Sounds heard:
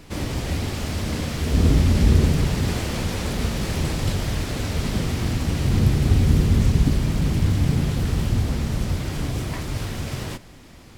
thunder, thunderstorm